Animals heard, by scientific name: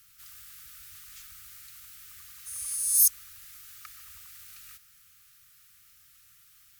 Poecilimon artedentatus